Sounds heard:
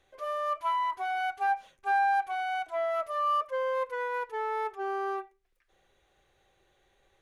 wind instrument and woodwind instrument, musical instrument, music